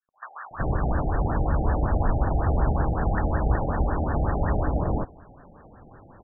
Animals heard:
Red-eyed Vireo